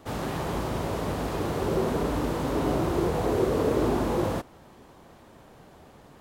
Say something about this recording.
170717 Stockholm Aspuddsparken F
A small neighborhood park in the Aspudden district of Stockholm/Sweden. It is evening, and the park is almost deserted save som children playing in some 200 m distance. Some minimal car and pedestrian traffic can be heard around, in front of a backdrop of birds, trees and distant city noises.
Recorded with a Zoom H2N. These are the FRONT channels of a 4ch surround recording. Mics set to 90° dispersion.
ambience, children, city, Europe, field-recording, park, peaceful, Stockholm, street, surround, Sweden, urban